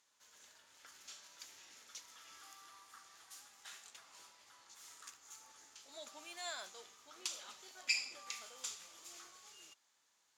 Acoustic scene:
crowded indoor